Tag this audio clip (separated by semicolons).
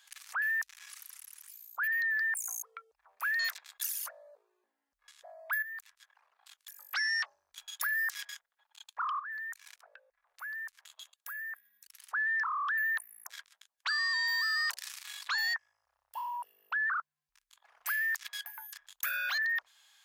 FM; Synthetic; Synth; doepfer; Noise; Bell; Synthetizer; west-coast-synthesis; Burst; noodle; modular